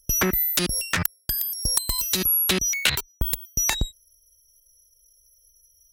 ClickerGroove 125bpm02 LoopCache AbstractPercussion
Abstract Percussion Loop made from field recorded found sounds